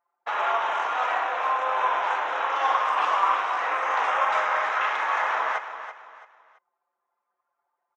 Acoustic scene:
subway station